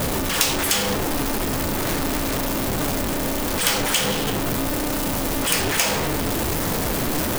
Light pull string
Me pulling a string to turn a light on and off.